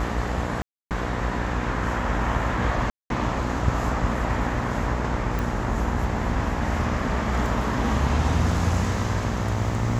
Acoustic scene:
street